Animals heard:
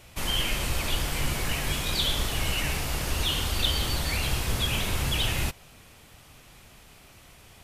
American Robin, Hermit Warbler